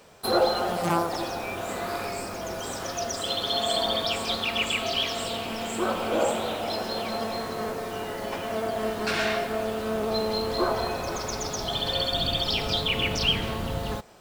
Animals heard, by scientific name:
Bradyporus dasypus